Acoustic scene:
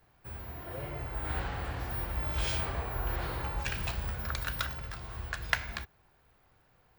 cafe